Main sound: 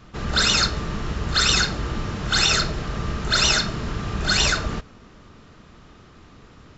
slide rail